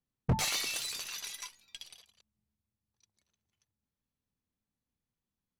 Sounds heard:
shatter, glass